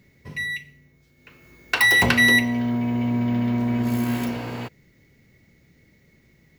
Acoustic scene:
kitchen